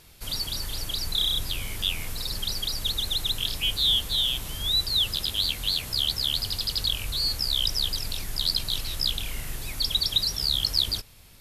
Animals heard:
Eurasian Skylark, Hawaii Amakihi